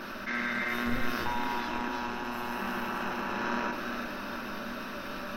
A sound I put together to creep out a coworker using an old phone, an mp3 player and soldering.